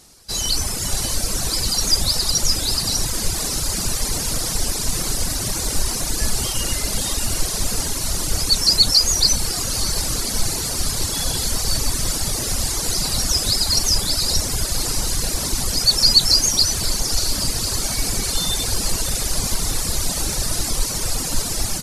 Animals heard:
Common Yellowthroat, Hermit Thrush, Magnolia Warbler